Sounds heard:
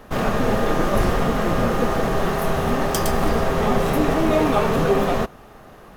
subway and metro and underground, rail transport, vehicle